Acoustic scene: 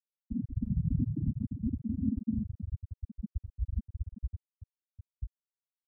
street